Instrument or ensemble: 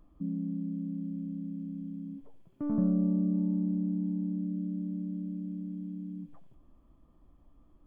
electric guitar